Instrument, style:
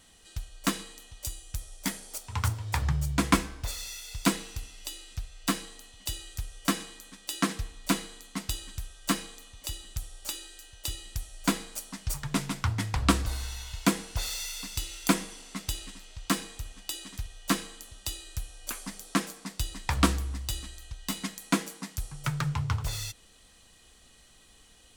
drum kit, funk